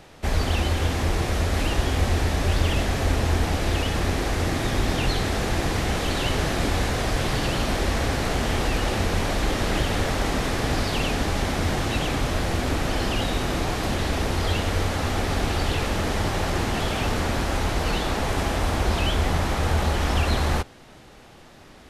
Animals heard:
Red-eyed Vireo